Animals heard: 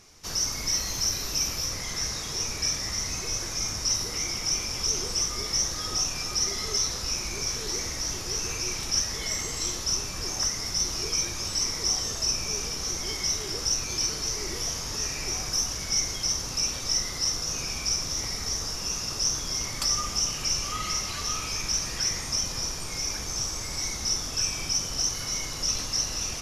Elegant Woodcreeper, Hauxwell's Thrush, Horned Screamer, Russet-backed Oropendola, Undulated Tinamou